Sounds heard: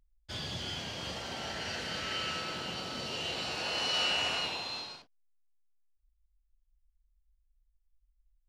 fixed-wing aircraft and airplane, aircraft, vehicle